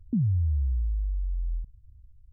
bassdrop03short
This is a simple but nice Bass-Drop. I hope, you like it and find it useful.
bass, bassdrop, drop, deep, frequency, low, sample, bass-drop, low-frequency, sine